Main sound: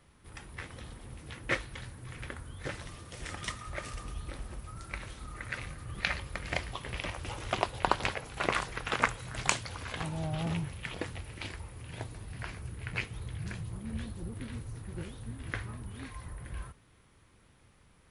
siren